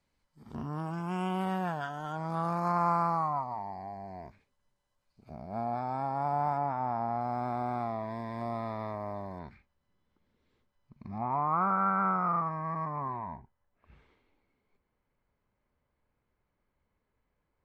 Human Cat
Me trying to immitate an angry cat or simliar feline.